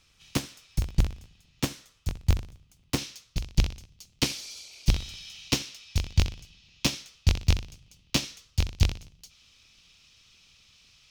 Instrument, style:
drum kit, rock